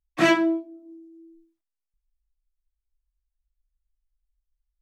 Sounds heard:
bowed string instrument, musical instrument, music